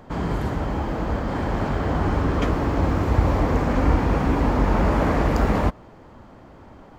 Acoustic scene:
street